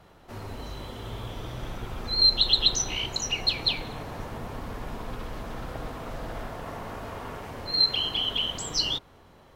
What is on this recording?
morning birds ambience
Early morning sounds recorded at countryside. Singing birds, light road/wind noise. Oktava-102 & Behringer UB 1202 used.
birds, morning, nature, field-recording, countryside, ambience